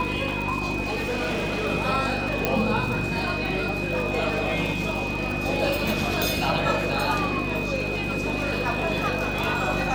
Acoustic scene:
crowded indoor